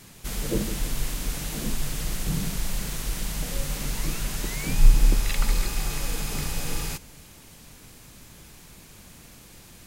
gear.test.inside
Clock tic-tocs recorded inside the quietest place at my home, a walk-in wardrobe. Soundman-OKM mics, FEL BMA1 preamp, iRiver H120 recorder. Note: the first third of this recording has the preamp set at half-gain; in the second part the preamp is a tad below maximum output. Finally, during the third part the preamp was also slightly below maximum, but there were no sound sources - except for the hard disk of the recorder, which can be heard spinning, and muffled sounds that crossed the walls. The (rockboxed) iRiver was set to provide no gain (0) throughout. By request of Inchadney. WARNING: lots of hiss
soundman-okm, gear, iriver, preamp, testing, hiss, fel, noise